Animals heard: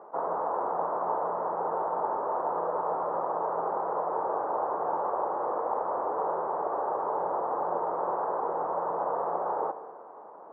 American Goldfinch, Ovenbird